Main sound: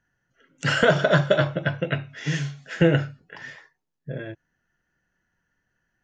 laughter